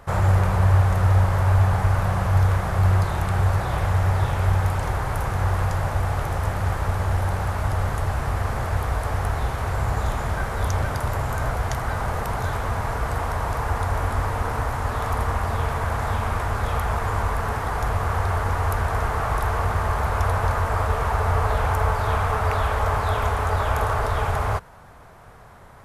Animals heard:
American Crow, Northern Cardinal